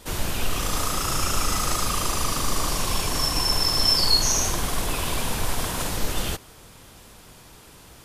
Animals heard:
Black-throated Green Warbler, Red Squirrel, Red-eyed Vireo